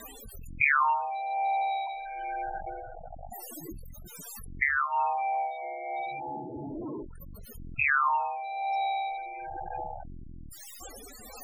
Mouth harp 2 - down
A mouth harp (often referred to as a "jew's harp") tuned to C#.
Recorded with a RØDE NT-2A.
foley, formant, formants, harp, instrument, jewsharp, mouth, Mouthharp, traditional, tune